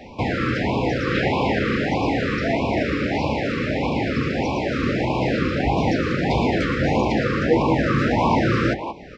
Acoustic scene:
street